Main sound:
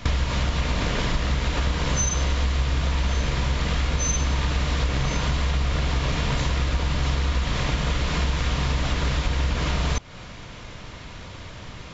fan